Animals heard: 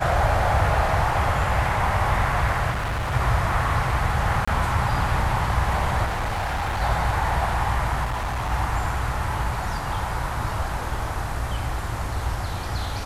Ovenbird